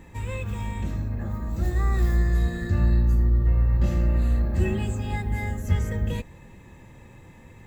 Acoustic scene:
car